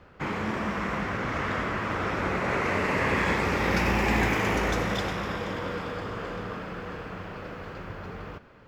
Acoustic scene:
street